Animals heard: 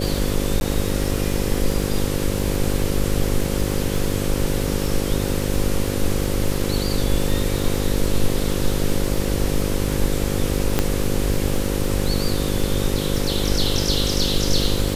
Black-throated Green Warbler, Eastern Wood pewee, Ovenbird